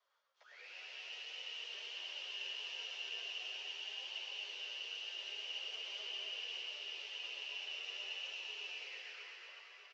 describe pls
I recently got a battery operated frother with a french press that I recently pruchased. I quickly found out that it had a cool sound to it and of course I sampled it.
frother, noise